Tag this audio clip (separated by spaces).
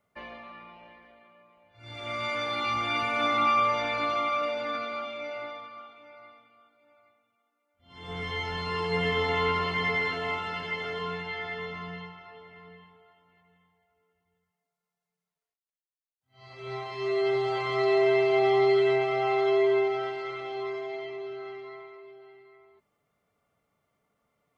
Cinematic Longing Lonley Lost wishfull